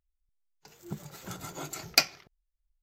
knife-chop
Sound of a knife cutting through bread